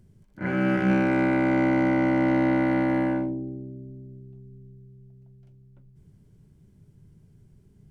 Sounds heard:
bowed string instrument, musical instrument, music